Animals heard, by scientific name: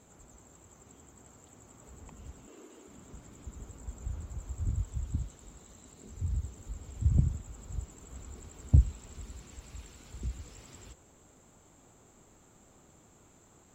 Gryllodes sigillatus